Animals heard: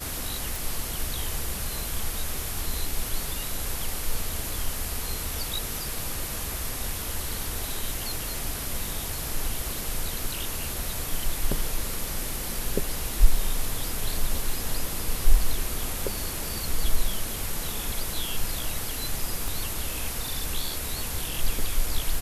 Eurasian Skylark